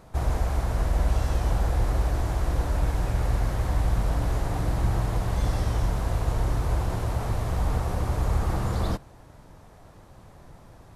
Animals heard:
American Goldfinch, Gray Catbird